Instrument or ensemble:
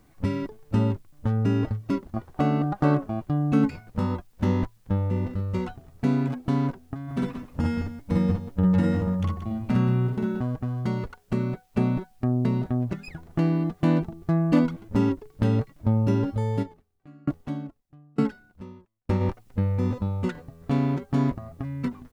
acoustic guitar